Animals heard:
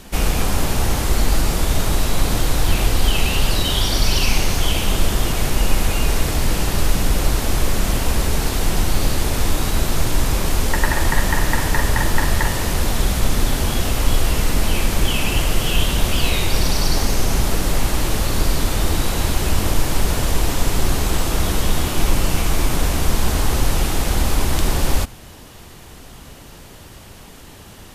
Black-throated Blue Warbler, Eastern Wood pewee, Scarlet Tanager, Veery, Yellow-bellied Sapsucker